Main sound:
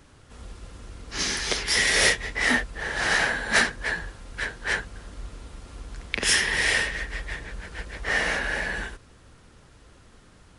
crying